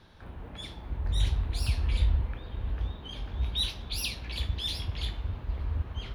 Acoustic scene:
residential area